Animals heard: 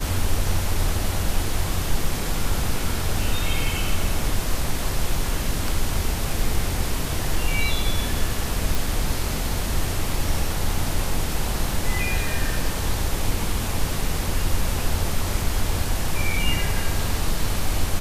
Wood Thrush